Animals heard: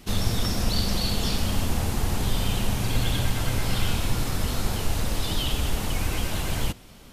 American Robin, Indigo Bunting, Red-eyed Vireo, White-breasted Nuthatch